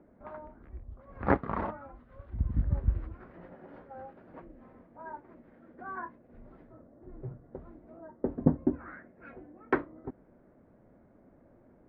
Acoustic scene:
kitchen